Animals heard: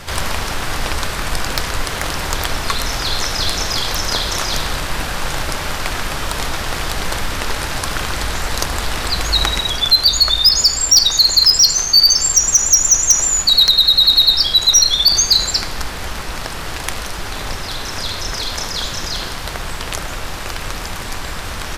Ovenbird, Winter Wren